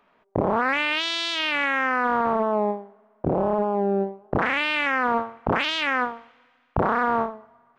Synthesised Cat Vocals
Accidentally made using SynPlant.
Not to be taken seriously.
Maow.
Cat, Synth, Vocals